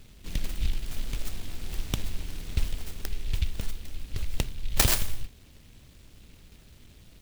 Men shoes - walking
foley, foot, step, walk